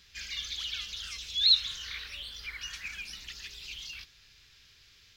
Linnunlaulu, lintuja lehdossa / Birdsong, birds singing lively in the grove in the summer, e.g. icterine warbler, garden warbler and grasshopper warbler
Linnut laulavat vilkkaasti lehdossa kesällä, mm. kultarinta, lehtokerttu ja pensassirkkalintu.
Paikka/Place: Suomi / Finland / Vihti, Jokikunta
Aika/Date: 06.06.2002